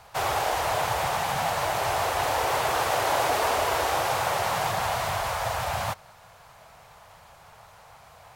Icy wind
chilling, cold, freeze, frost, ice, icy, snow, wind, winter